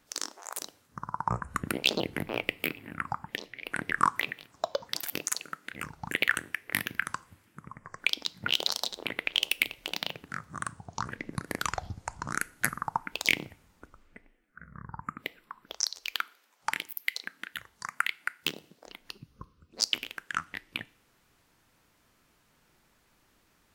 kindersurprise frequency
This is the same sample as 'kindersurprise', but the playback frequency was changed during playback to give this strange effect.
effect, experimental